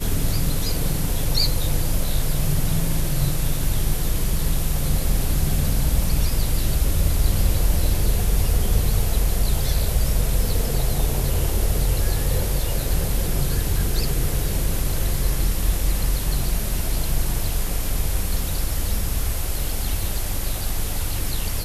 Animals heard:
Eurasian Skylark, Hawaii Amakihi